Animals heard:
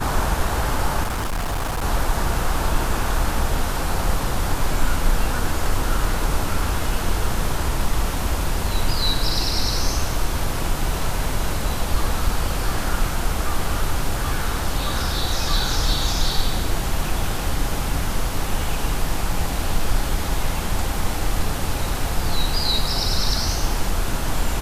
Black-throated Blue Warbler, Ovenbird